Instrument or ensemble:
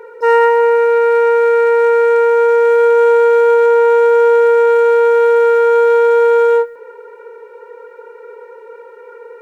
flute